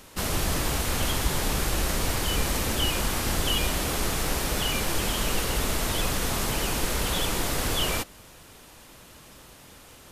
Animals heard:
American Robin